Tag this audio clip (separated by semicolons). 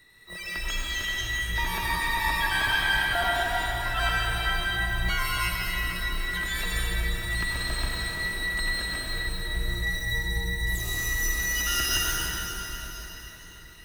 spaceship; signal; space; sci-fi; soundesign; commnication; computing; ufo; alien; radio; transmission; retro